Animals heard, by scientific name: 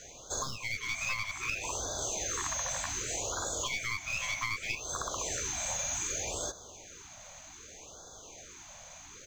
Boana albomarginata, Phyllomedusa distincta